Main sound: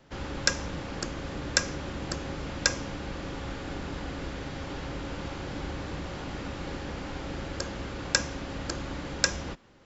valve